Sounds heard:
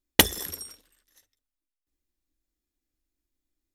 shatter, crushing, glass